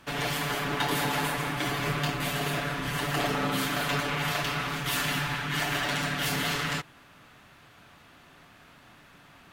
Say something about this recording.
Radio Interference
I'm not really sure what i was going for, but it turned out to be this. I'd describe it as aliens trying to communicate with humans through radio or something. Original sound was me kicking snow off of a small bush. Recorded on my iPhone8. Edited in Audition.
data, bionic